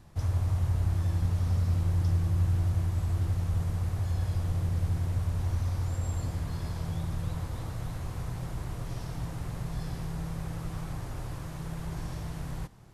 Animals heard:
American Goldfinch, Cedar Waxwing